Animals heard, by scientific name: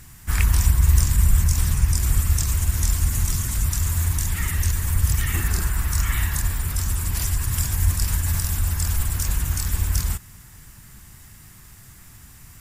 Stauroderus scalaris